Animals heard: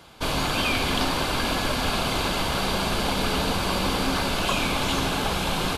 Brown Jay